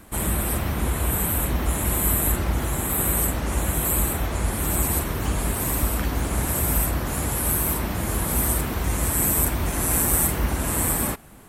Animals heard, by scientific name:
Birrima castanea